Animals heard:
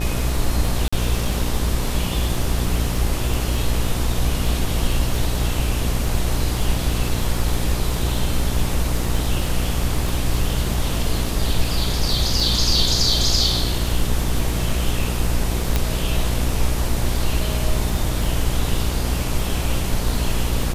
Ovenbird, Red-eyed Vireo